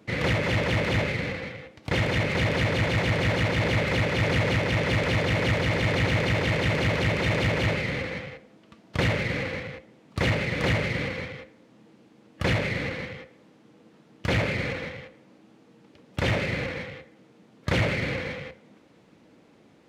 Punchy Laser Fire
A loud, punchy laserfire sound effect.
Created using a generic toy laser gun and heavy pitch moulization in Audacity.
Laserfire, Lasergun, Lazer, SciFi, Sound, hi-tech